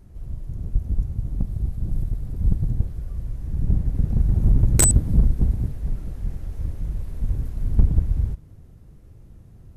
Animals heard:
Canada Goose